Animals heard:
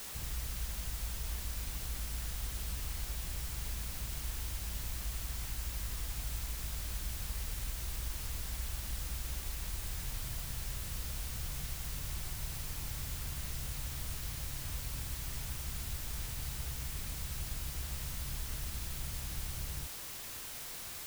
Black-throated Green Warbler